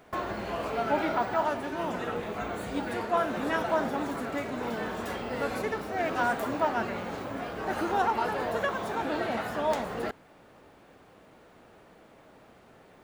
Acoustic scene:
crowded indoor